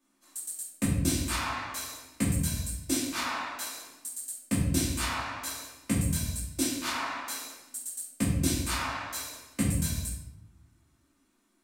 Dubstep Drum+Perc loop 130bpm
A Dubstep Drum loop that I created intended for use in either Dubstep or Chillout.